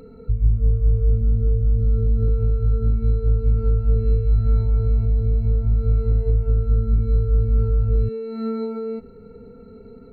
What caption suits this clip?
Wobbly Space SFX
ambient, atmosphere, sci-fi, sfx, ship, sound-effect, space, space-ship, wobble